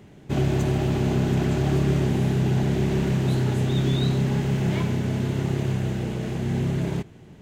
Lambo Start Up Sound
Starting a Lamborghini Huracán EVO Spyder.
Recorded on a Tascam DR-07 with the internal mics. There are some kids in the background later on, but the startup should be clean...
Engine, Idle, lamborghini, Start, Transportation